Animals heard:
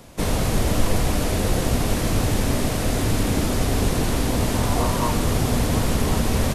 Canada Goose